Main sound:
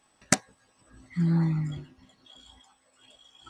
sigh